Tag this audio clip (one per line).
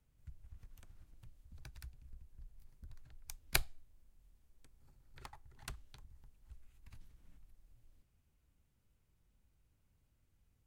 computer
usb
mechanical